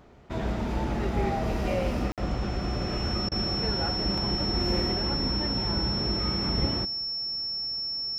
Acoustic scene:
subway